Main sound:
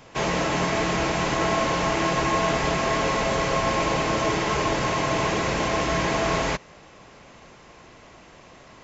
fan